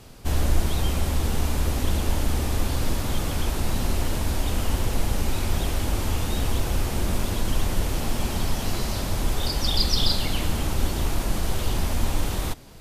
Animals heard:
Chestnut-sided Warbler, Mourning Warbler, Red-eyed Vireo